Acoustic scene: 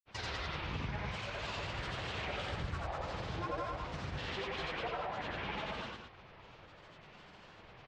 residential area